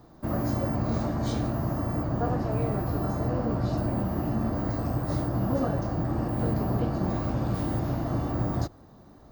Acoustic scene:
bus